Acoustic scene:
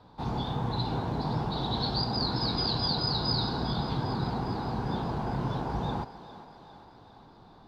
park